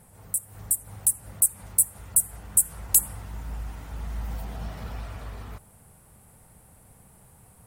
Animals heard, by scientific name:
Yoyetta celis